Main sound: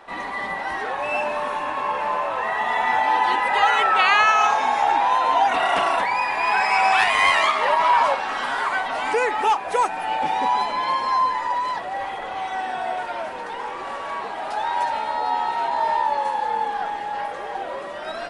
clapping